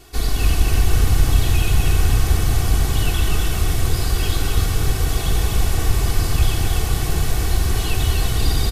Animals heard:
Red-eyed Vireo, Song Sparrow